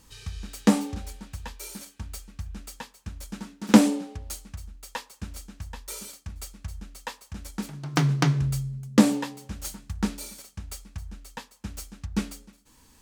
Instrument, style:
drum kit, latin